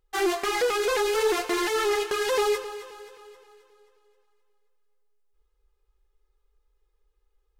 Riff 7 170BPM
short synth riff loop for use in hardcore dance music styles such as happy hardcore and uk hardcore